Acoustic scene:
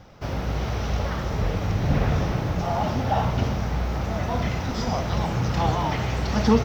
residential area